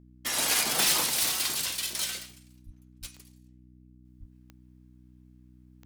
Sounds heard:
shatter, glass